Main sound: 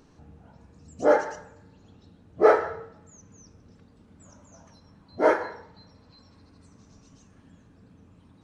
dog bark